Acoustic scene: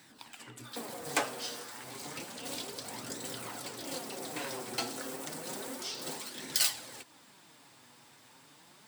kitchen